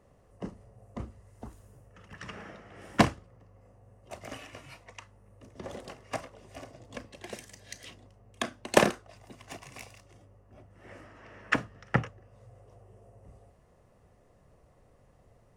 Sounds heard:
footsteps, wardrobe drawer open close